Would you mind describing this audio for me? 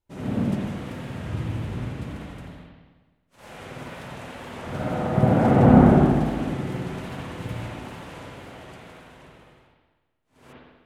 Thunder - Rain - Metal Roof
Thunder during rain in July. There are sounds of drops on a metal roof.